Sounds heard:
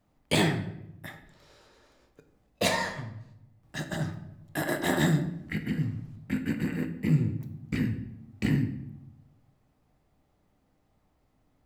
cough, respiratory sounds